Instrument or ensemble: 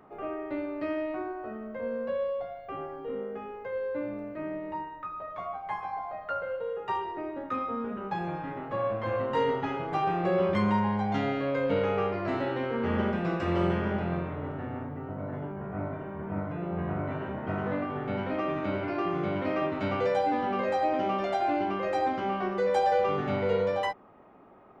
solo piano